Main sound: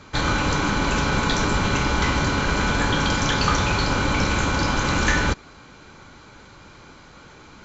pump